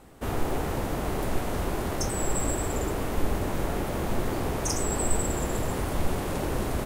Birds of Noosa Biosphere Reserve
Extraordinarily clear and joyful birdsong. Recorded in Noosa Biosphere Reserve near Noosa, Queensland, Australia in October 2013.
Australia, Noosa, Queensland, Queensland-Australia, bird, birds, birdsong, field-recording, flock, flocks, forest, nature